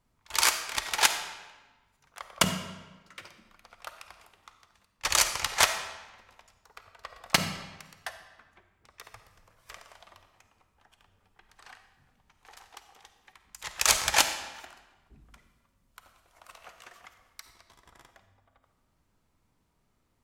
Nerf Surgefire Reload, Shot & Rattle
Nerf Surgefire being shot and reloaded. This gun squeaks so much...
Gun, Toy